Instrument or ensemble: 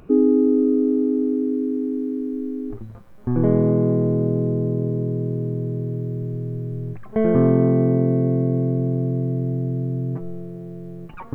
electric guitar